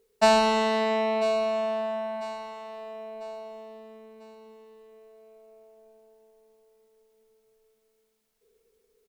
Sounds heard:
keyboard (musical), musical instrument, music